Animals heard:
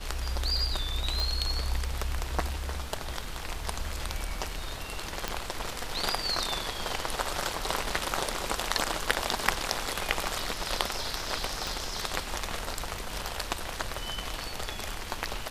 Eastern Wood pewee, Hermit Thrush, Ovenbird